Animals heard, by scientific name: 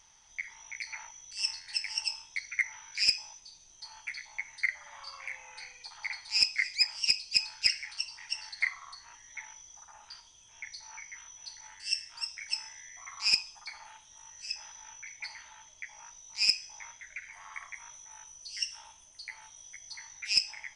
Dendropsophus minutus, Dendropsophus nanus, Phyllomedusa sauvagii, Physalaemus albonotatus, Pithecopus azureus, Scinax fuscovarius